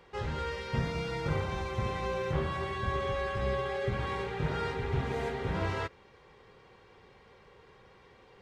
Heroic Charge
Forward into battle is the only option!
You can do whatever you want with this snippet.
Although I'm always interested in hearing new projects using this sample!